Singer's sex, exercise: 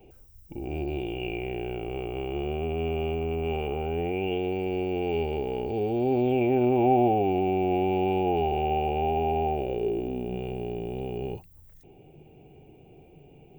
male, arpeggios